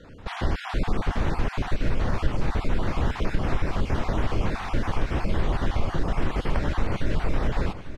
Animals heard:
Ovenbird